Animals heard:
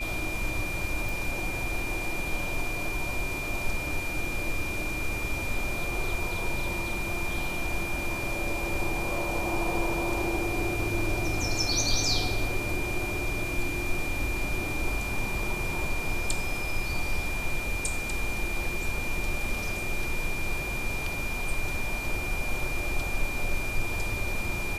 Black-throated Green Warbler, Chestnut-sided Warbler, Eastern Chipmunk, Ovenbird